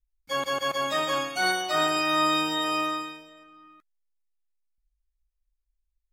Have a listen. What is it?
A simple midi for a victory screen of a game level.